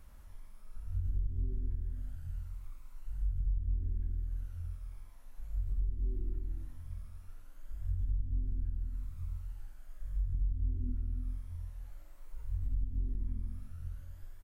Dark industry FX
A dark droning sound, good for creating a scary ambience. Created by isolating the lower frequencies of a field recording artefact and processing with a phaser and doubling.
Original recording recorded with a Zoom H1, then processed in Edison (FL Studio's sound editing tool).